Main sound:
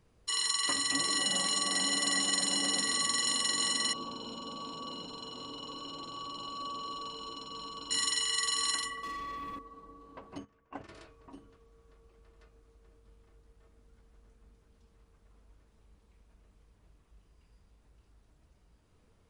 bell